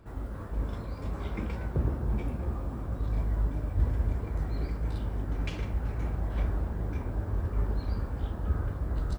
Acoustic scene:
residential area